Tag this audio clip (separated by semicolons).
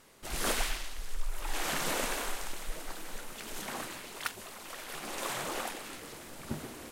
beach; water; waves; summer; seaside; sea; field-recording